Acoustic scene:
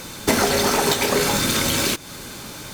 restroom